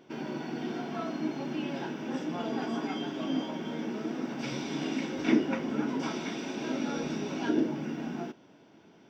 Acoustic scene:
subway